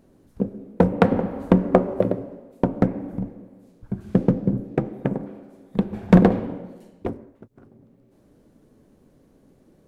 car.ampli.driving2
amplitud-automobile- driving.go
amplitud-automobile, driving, go